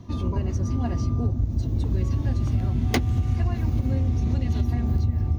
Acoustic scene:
car